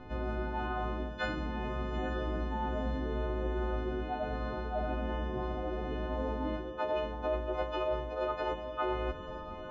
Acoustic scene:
cafe